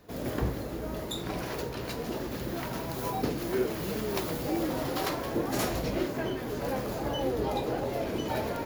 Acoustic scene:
crowded indoor